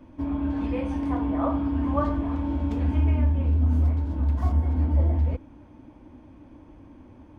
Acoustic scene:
subway